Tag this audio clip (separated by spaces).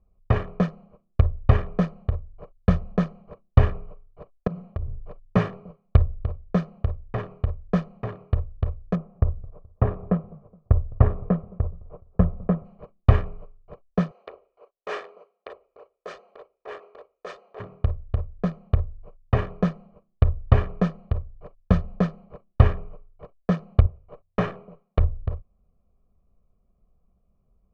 glitch percussive Alesis